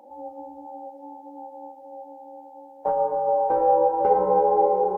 This sound was generated in Camel Audio's Alchemy (software synthesizer) using granular synthesis of a sample of a ceramic bowl being struck. The resulting sample was recorded live in Apple's Logic (DAW) using a keyboard controller and processed in BIAS Peak (sample editor).